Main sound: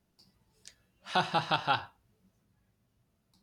laughter